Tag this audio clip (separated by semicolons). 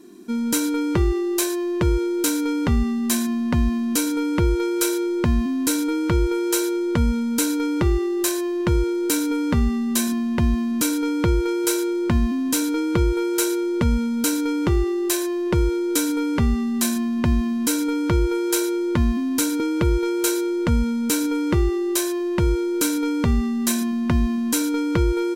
cheap; flash; game; games; gra; looping; music; muzyka; tune